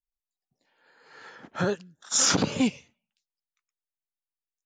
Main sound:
sneeze